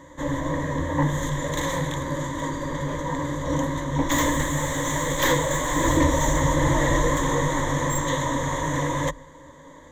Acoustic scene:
subway